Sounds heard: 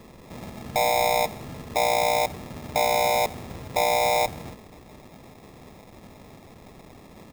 telephone, alarm